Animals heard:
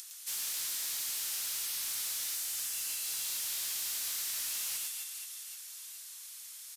Hermit Thrush